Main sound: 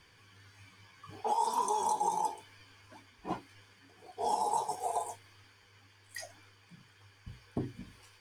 throat clearing